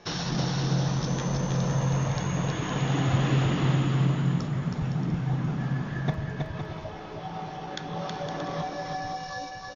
ambient with micro contact